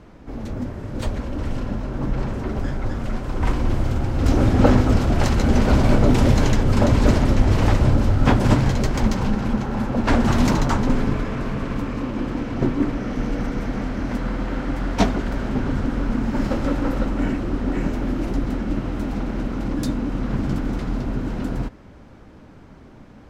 polish tram 105N
inside, polish, streetcar, tram, 105N